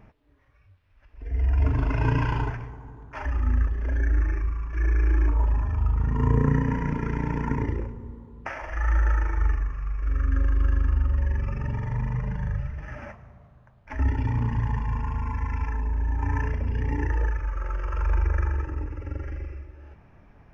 Playing around with voices.